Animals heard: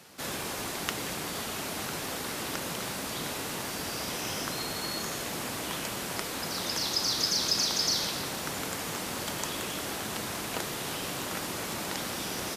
Black-throated Green Warbler, Ovenbird, Red-eyed Vireo